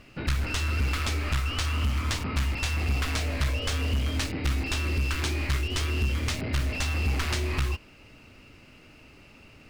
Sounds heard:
drum kit, percussion, musical instrument, music